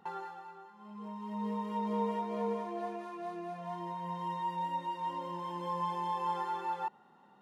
This loop has been created using program garageband 3 and the plug inof the Universal Sound Bank Sonic Box Boom using a Syntesizer from the list of instruments
atmospheric, synt